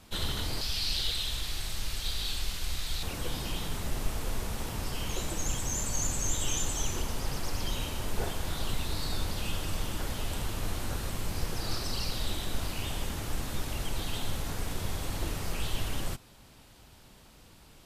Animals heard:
Black-and-white Warbler, Black-throated Blue Warbler, Hairy Woodpecker, Mourning Warbler, Red-eyed Vireo